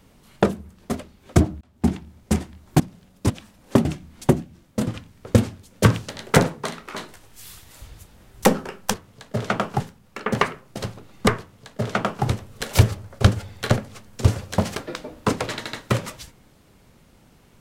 Footsteps Wooden Stairs 3
I'm walking up or down wooden stairs. A bit of wooden cracking can be heard. Recorded with Edirol R-1 & Sennheiser ME66.
running, run, walk, stairway, footsteps, staircase, cracking, stair, wood, feet, stairs, walking, old, wooden, foot, steps